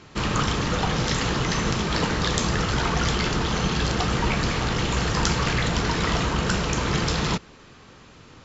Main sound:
pump